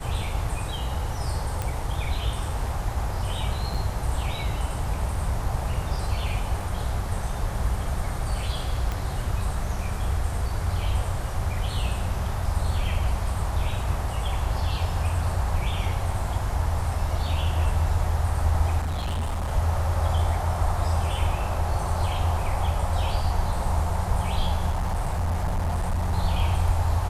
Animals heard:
Gray Catbird, Red-eyed Vireo